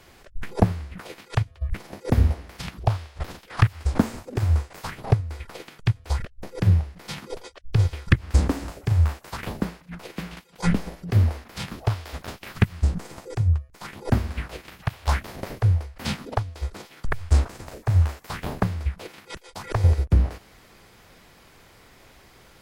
80 bpm ATTACK LOOP 2f mastered 16 bit
This is a drumloop at 80 BPM which was created using Cubase SX and the Waldorf Attack VST drumsynth.
I used the acoustic kit preset and modified some of the sounds.
Afterwards I added some compression on some sounds and mangled the
whole loop using the spectumworx plugin. This gave this loop an experimental sound where two different (the most prominent of them being 80 BPM) tempos are mangled together with a resulting lofi sound.
80bpm, disturbed, drumloop, experimental, lofi, spectralised